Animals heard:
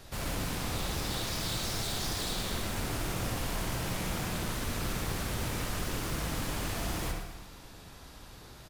Ovenbird